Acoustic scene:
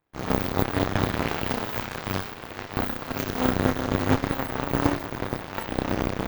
bus